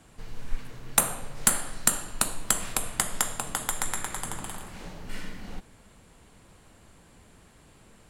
ping pong ball bouncing